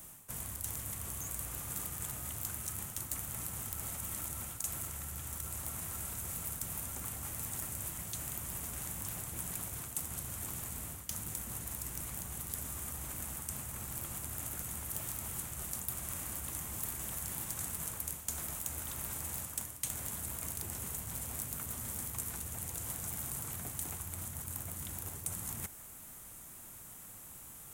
A light rain storm being recorded in the suburbs. Light city sounds can be heard as well as a distant siren.
dripping, nature, outdoor, rain, raining, rainy, shower, water